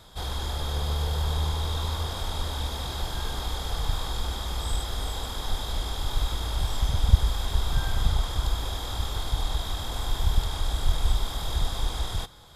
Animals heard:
Blue Jay, Cedar Waxwing, unidentified bird